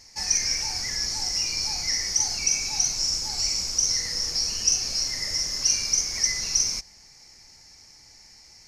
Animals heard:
Black-tailed Trogon, Gray-fronted Dove, Hauxwell's Thrush, Long-billed Woodcreeper, unidentified bird